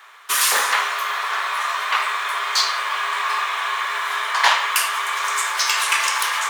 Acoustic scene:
restroom